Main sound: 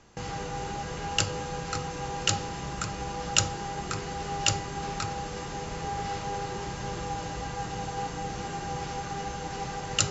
valve